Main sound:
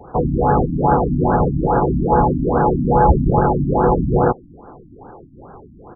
fan